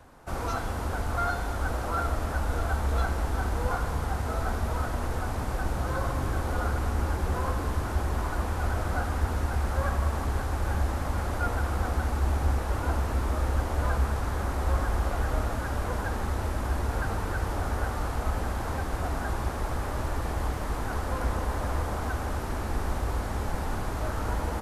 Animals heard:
Canada Goose